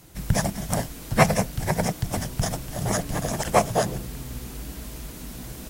Writing with Fountain Pen Nib
Writing lines from a few poems on a fountain pen nib on thick paper. Recorded with a Shure SM57 through Roland R-26.
pen, writer, scribble